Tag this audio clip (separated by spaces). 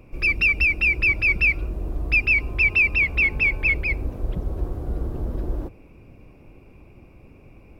greater-yellowlegs tringa-melanoleuca